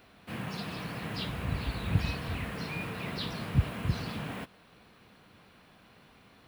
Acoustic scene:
park